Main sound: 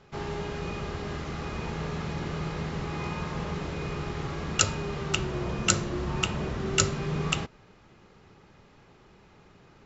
valve